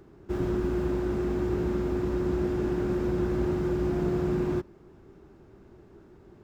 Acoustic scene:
subway